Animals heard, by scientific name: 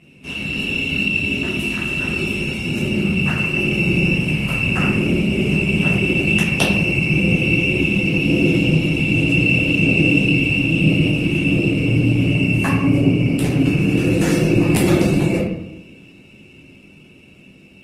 Oecanthus californicus